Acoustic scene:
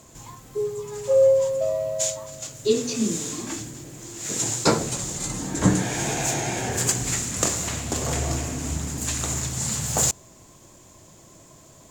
elevator